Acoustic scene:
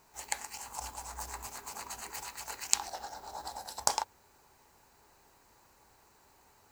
restroom